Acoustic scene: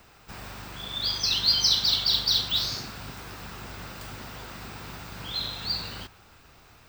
park